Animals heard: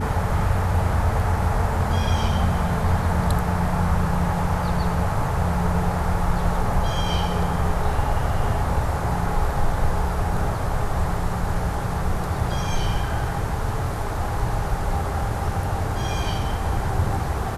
Blue Jay